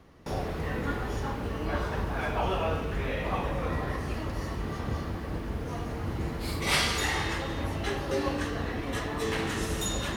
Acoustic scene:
subway station